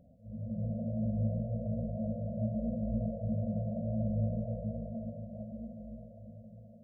ambient horror, well maybe it would be use it to create suspense. Recorded whit LMMS (Linux MultiMedia Studio)
macabre, dramatic, haunted, spooky, background-sound, terror, suspense, Gothic, bogey, sinister